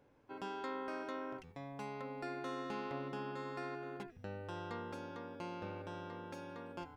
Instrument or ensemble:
acoustic guitar